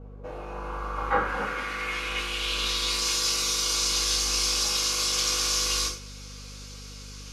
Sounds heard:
coffee machine, running water